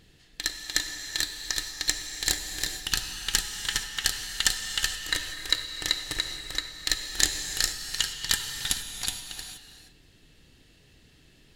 A TV Base as an instrument? Is it possible? Why, yes. Yes it is.
audio, percussion-like, Base, TV, studio